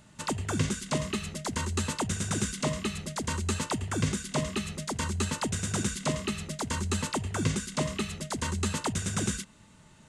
I've made this out of a few drum samples in FL Studio and placed a deep rolling bassline underneat it to make it flow.